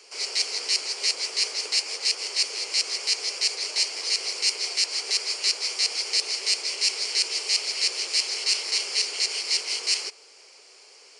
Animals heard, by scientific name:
Cicada orni